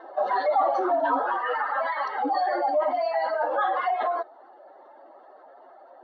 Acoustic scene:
restaurant